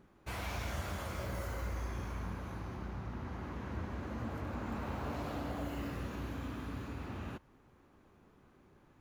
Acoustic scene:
street